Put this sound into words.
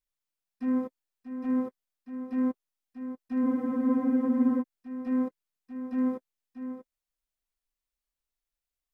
Some plucks with old zither instrument recorded at home, retuned in Ableton.
home-recording, rodentg3, Zither